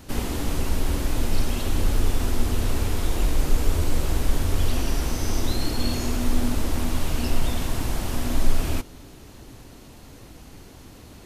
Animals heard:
Black-throated Green Warbler, Red-eyed Vireo